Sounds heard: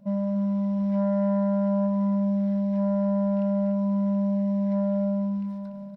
wind instrument and woodwind instrument, musical instrument, music